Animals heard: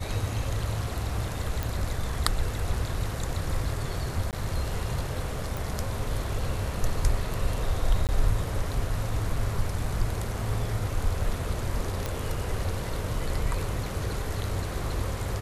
Northern Cardinal